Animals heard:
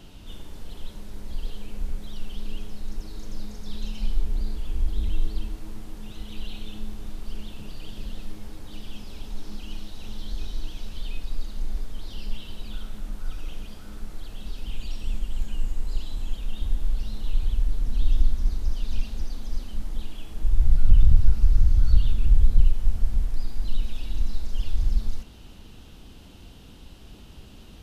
American Crow, Black-and-white Warbler, Eastern Wood pewee, Ovenbird, Red-eyed Vireo